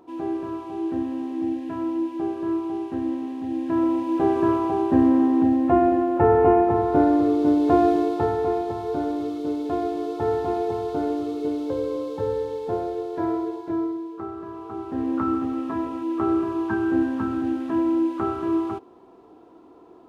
Wonderful - Calm Beautiful Piano Loop
This is a favorite of mine. A calm atmospheric piano loop that you can just chill out listening to. Use it in vlogs, or any other type of videos. Can be used in games too of course, only your imagination sets the limits. Enjoy!
atmospheric, warm, soft, ambient, calm, melodic, video, chill, loop, spacey, piano, beautiful, chillout, vlog